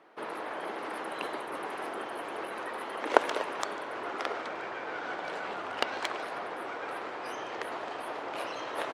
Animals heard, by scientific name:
Clinopsalta autumna